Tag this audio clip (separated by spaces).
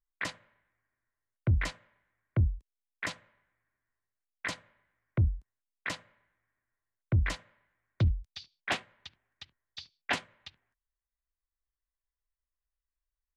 85-bpm beat beats bpm chill chill-drum Drum drum-line drum-loop drums for-producer hiphop lo-fi lofi lofi-drum lofi-drum-loop lofi-hiphop lofi-loop loop loops mellow music rap-beat sample-pack